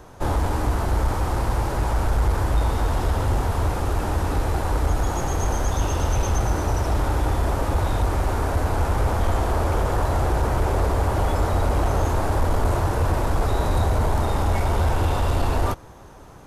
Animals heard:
Common Grackle, Downy Woodpecker